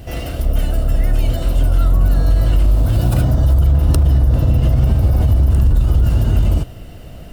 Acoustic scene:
car